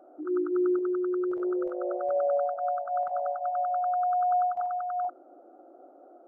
Electric Snaps Synth Drone
ambient, click, resonant, telemetry, synth, snapping